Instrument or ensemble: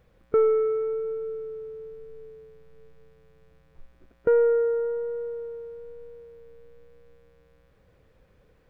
electric guitar